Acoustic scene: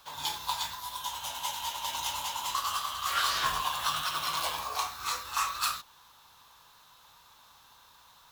restroom